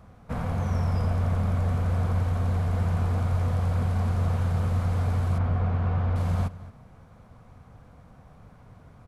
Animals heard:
Red-winged Blackbird